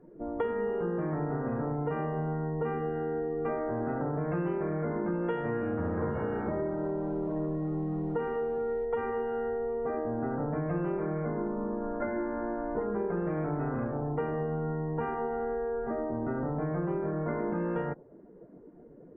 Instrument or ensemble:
solo piano